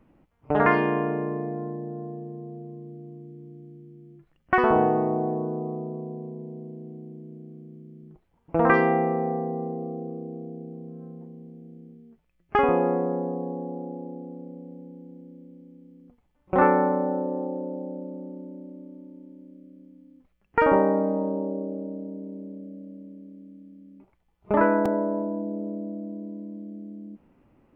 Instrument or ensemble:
electric guitar